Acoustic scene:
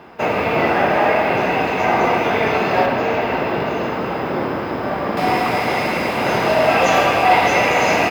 subway station